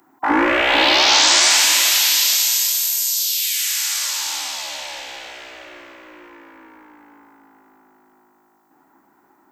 supernova fx
sampled from supernova2 synth with hardware effect processing chain.
fx, synth